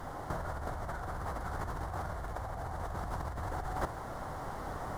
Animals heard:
American Crow